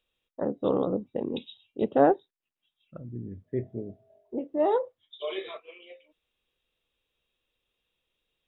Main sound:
cough